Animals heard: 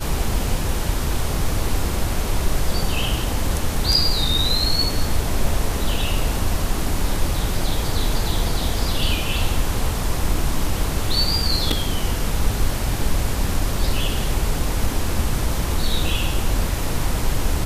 Eastern Wood pewee, Ovenbird, Red-eyed Vireo